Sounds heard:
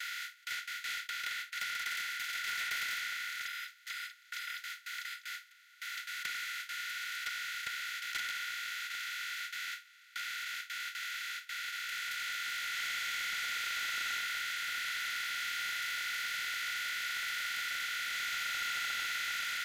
coffee machine, footsteps